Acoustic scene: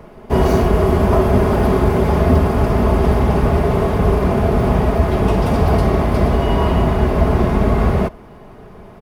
subway station